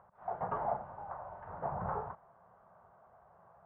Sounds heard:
subway and metro and underground, rail transport, vehicle